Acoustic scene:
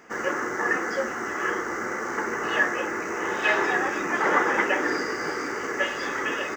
subway